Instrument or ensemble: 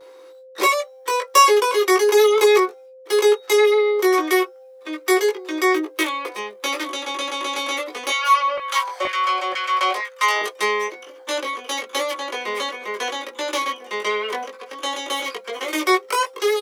acoustic guitar